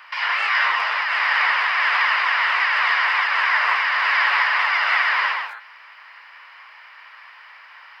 6505 granulated 5 (phaser guns)
Please refer to the first sample and previous samples in this sample pack for a description of how the samples where generated.Using longer grain settings on the granulator plug-in created what sounds like a two fleets of battle ships firing at each other!
laser-guns, space-battle, space-guns, special-effect